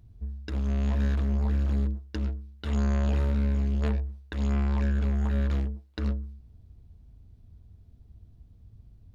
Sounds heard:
musical instrument, music